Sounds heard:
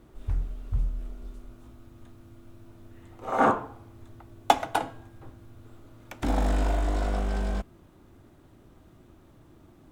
coffee machine, cutlery dishes, footsteps